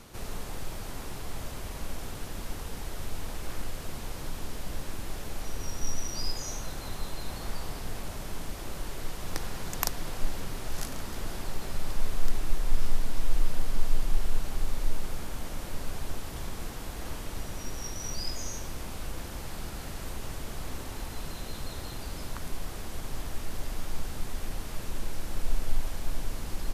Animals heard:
Black-throated Green Warbler, Yellow-rumped Warbler